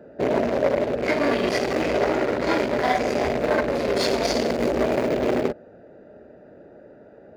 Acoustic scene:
subway station